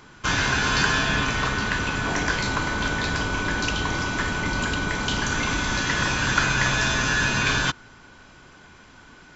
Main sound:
pump